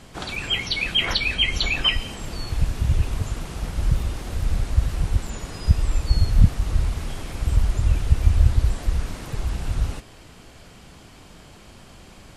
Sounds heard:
bird, wild animals, animal